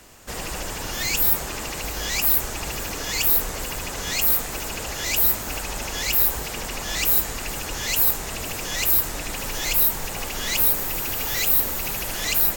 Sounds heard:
stream, water